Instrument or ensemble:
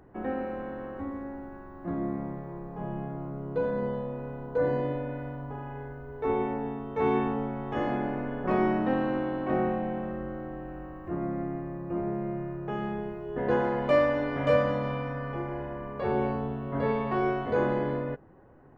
solo piano